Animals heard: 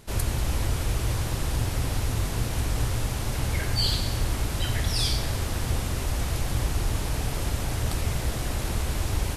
Gray Catbird